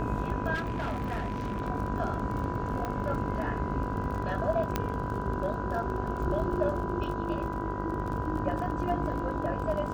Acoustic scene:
subway